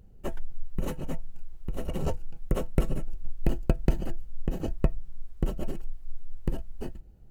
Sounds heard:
writing, domestic sounds and home sounds